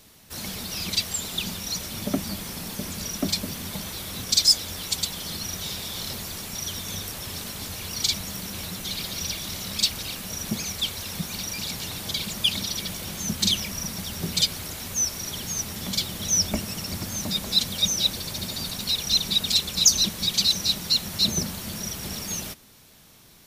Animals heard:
Scarlet-chested Sunbird